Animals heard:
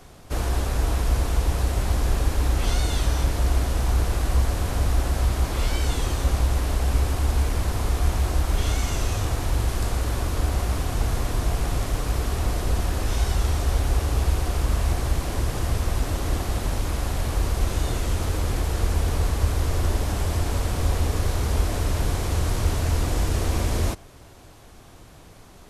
Gray Catbird